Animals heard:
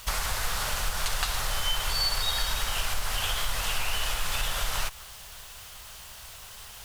Hermit Thrush, Scarlet Tanager